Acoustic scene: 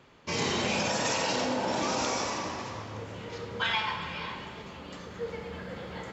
elevator